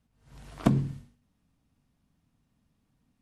Closing a 64 years old book, hard covered and filled with a very thin kind of paper.